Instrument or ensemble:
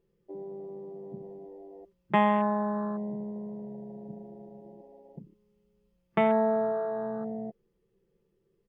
electric guitar